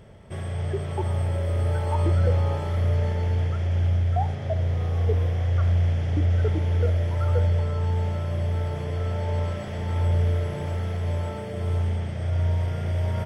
Unknown Ambience 2
(Description is updated in 22.05.2022)
This a second time making a ambience.
horror, ambience, fnaf